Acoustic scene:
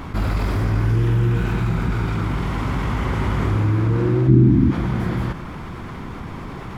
street